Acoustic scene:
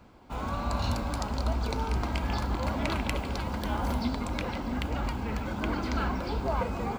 park